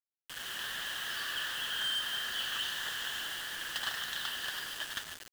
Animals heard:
Black-throated Green Warbler, Blackburnian Warbler, Hermit Thrush, Red-eyed Vireo